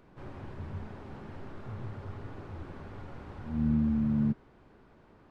This is a series of Blue Whale B calls recorded by an Ocean Sonics icListen HF hydrophone on the MARS deep-sea cabled observatory off Monterey Bay, California (900 m depth). The start of the recording is 6-Nov-2015 23:07:26. Playback speed is 5X, to make the very low frequency vocalization audible without a subwoofer.